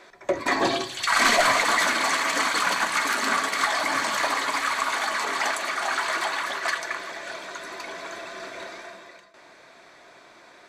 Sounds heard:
toilet flush, domestic sounds and home sounds